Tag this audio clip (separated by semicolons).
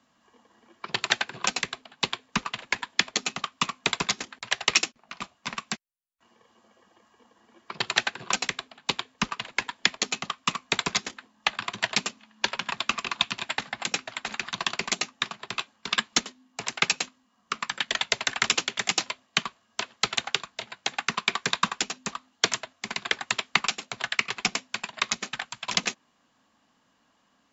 click; computer; key; keyboard; keys; type; typing